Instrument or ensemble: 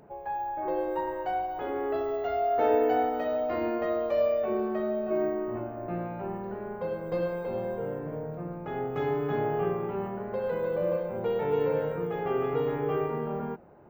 solo piano